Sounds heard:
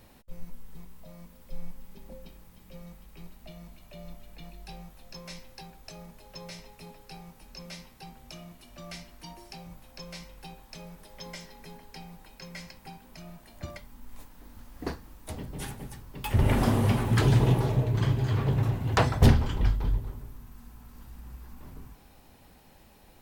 phone ringing, wardrobe drawer open close